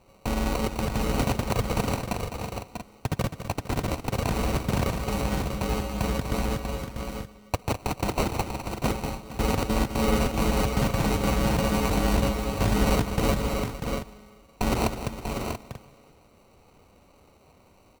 Playing with Guitar Cord
The sound produced from a guitar amplifier by touching the tip of the input cord to various parts of the guitar. This had moderate reverb and chorus effects on.
amplifier, guitar-amplifier